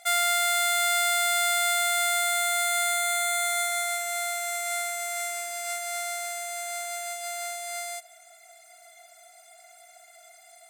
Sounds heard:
harmonica, musical instrument, music